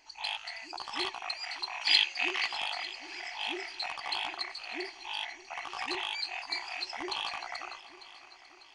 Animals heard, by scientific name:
Boana raniceps, Dendropsophus minutus, Dendropsophus nanus, Leptodactylus fuscus, Leptodactylus labyrinthicus, Scinax fuscovarius